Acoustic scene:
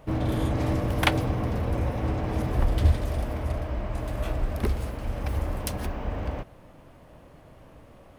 car